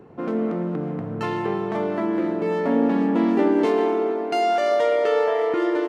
124 BPM, self-made FM8 patch.
string, synth, asdf, swing, fm8, electronic, sinsky, melody